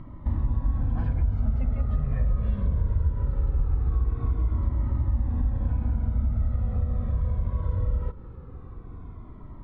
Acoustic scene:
car